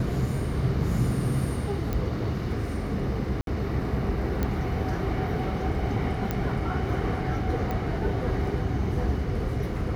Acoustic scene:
subway